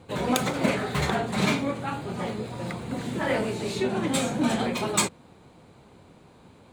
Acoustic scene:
restaurant